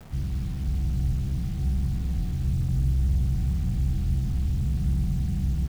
system 100 drones 10
A series of drone sounds created using a Roland System 100 modular synth. Lots of deep roaring bass.
bass, synthesizer, drone, bass-drone, modular-synth, oscillator, analog-synthesis, vintage-synth, low, ambience, Roland-System-100